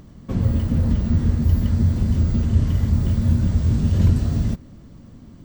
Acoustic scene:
bus